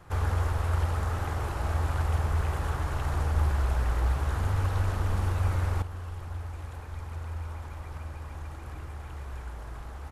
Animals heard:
Northern Cardinal